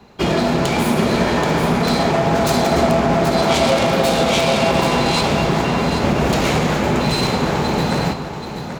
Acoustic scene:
subway station